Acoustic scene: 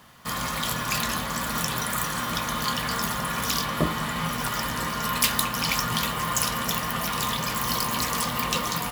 restroom